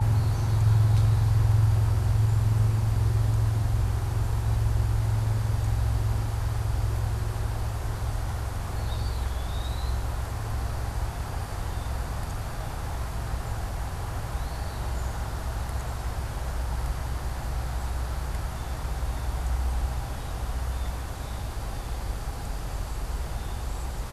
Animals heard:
Eastern Wood-Pewee